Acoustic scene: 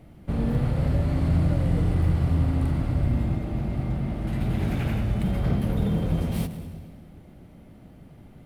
bus